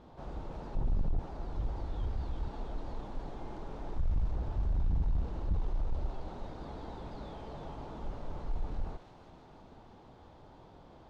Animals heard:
Red-winged Blackbird